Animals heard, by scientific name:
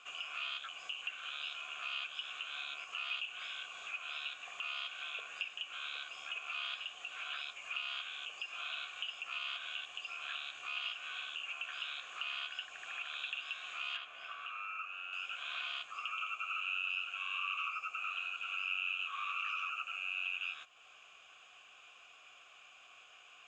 Boana bischoffi, Dendropsophus nahdereri, Leptodactylus latrans, Scinax perereca, Sphaenorhynchus surdus